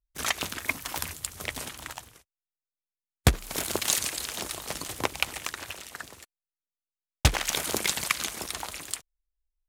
Foley Impact Stones Strong Debris Stereo DS
Impact on Stone (x3) - Strong with debris.
Gears: Zoom H5 - Tascam DR05 - Rode NTG4+
dr05, rode